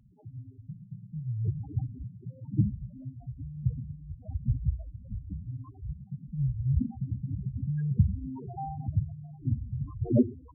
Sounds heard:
footsteps, phone ringing